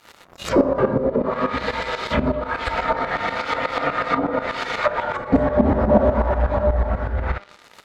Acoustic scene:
restroom